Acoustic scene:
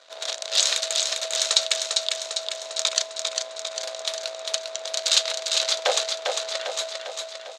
kitchen